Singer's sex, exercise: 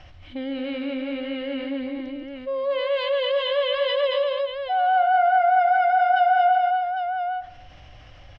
female, long tones